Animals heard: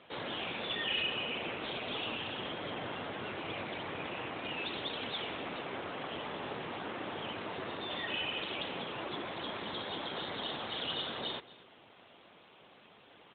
Blackburnian Warbler, Chestnut-sided Warbler, Ovenbird, Red-eyed Vireo, Wood Thrush